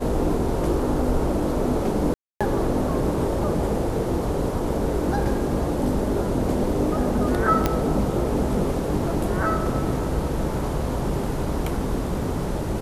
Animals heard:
Canada Goose